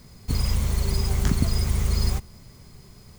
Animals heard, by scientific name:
Tettigonia viridissima